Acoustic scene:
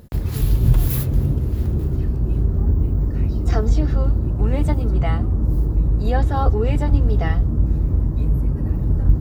car